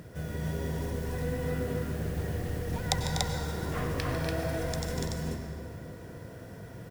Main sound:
mosquito